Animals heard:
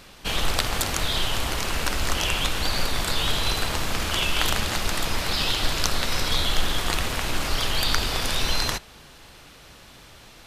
Black-throated Blue Warbler, Eastern Wood pewee, Red-eyed Vireo